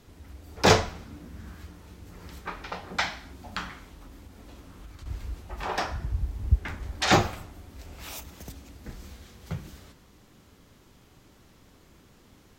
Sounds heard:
door open close, footsteps